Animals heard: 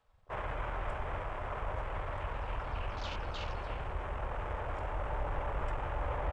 Ovenbird